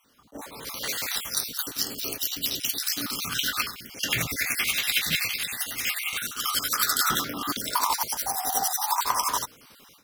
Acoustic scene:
restroom